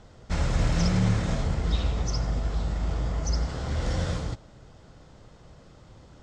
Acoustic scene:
residential area